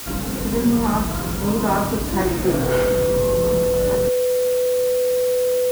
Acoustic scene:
restaurant